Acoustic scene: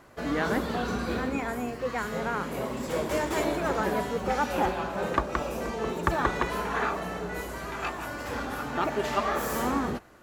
cafe